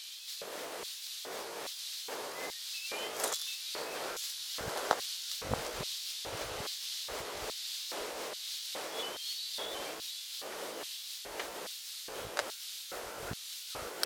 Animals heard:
American Crow, Hermit Thrush